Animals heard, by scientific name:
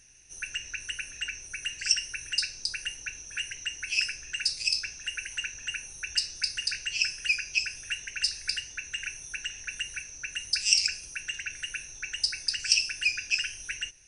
Dendropsophus minutus, Dendropsophus nanus, Leptodactylus podicipinus